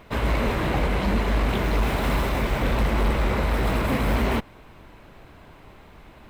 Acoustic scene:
park